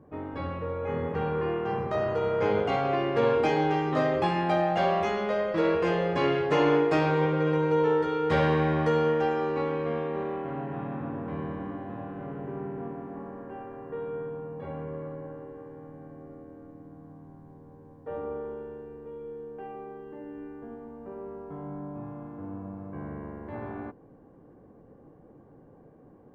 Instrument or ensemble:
solo piano